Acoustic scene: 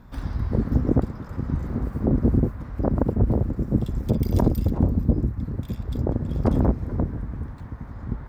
residential area